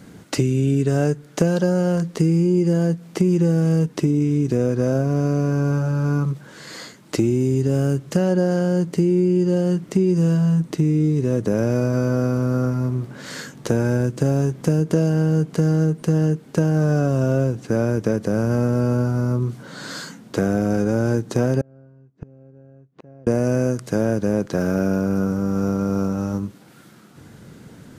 Song 1 from another dream
Recorded on November 26, 2014. This is another recording of my voice that I made right after I woke up from a dream. It is kind of a meloday of a song - I'm not sure if I heard it before or if it's original.
melody, music, chorus, music-box, dream, song